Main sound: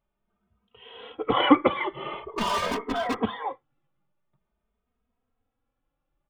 cough